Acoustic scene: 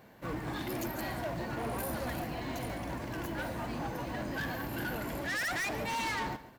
park